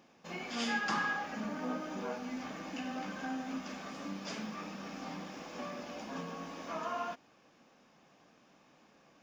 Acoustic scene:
cafe